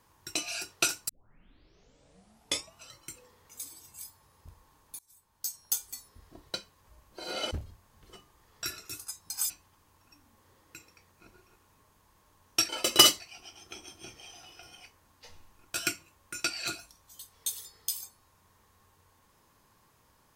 forks knifes dish
A sound of fork and knife clanking on each other and on the plate.
clank, dish, eating, fork, knife, plate